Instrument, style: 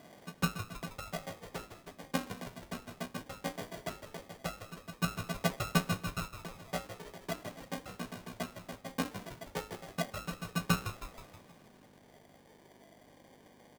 drum kit, rock